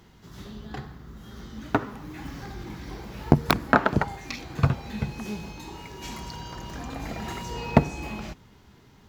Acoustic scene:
restaurant